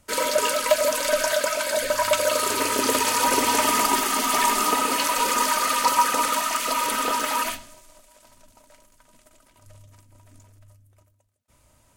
20190102 Spraying Water into the Toilet 05
Spraying Water into the Toilet
toilet, water